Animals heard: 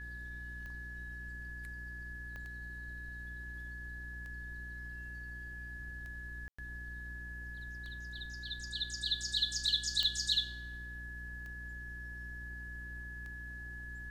Black-throated Green Warbler, Hermit Thrush, Ovenbird, Winter Wren